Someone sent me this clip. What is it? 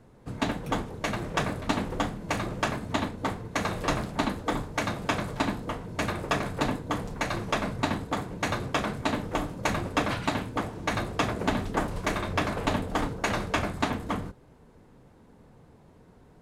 Inside a traditional Dutch windmill, 1
This is the first recording in this pack from inside a traditional, working old Dutch windmill, called De Lelie - The Lily - in the picturesque Dutch village of Eenrum. This mill was used to grind grain. There was a strong northwesterly breeze straight from te sea, so the sails of the windmill were in full swing, this morning on Saturday may 14th.
The dominant sound you hear is the sound of the so called “schuddebak”, litterally translated as “shaking bin”. This is a device in the form of a large wooden shovel which is tapping against the turning millstone in order to distribute the grain equally along the millstone. On the background you hear the millstone itself. On the second recording in this pack, the millers had detached the schuddebak, so the sound of the millstone is more dominant in that recording.
This windmill is now a small museum.